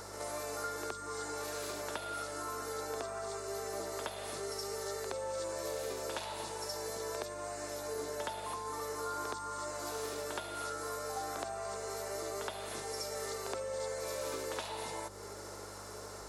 CHILL OUT BELL LOOP 114BPM
I did this bell influenced instrumental loop with a chill out flavour with no specific purpose in mind. Maybe you can find it useful for your project. Enjoy!
lowkey, bells, synthwave, loop, tech, chillout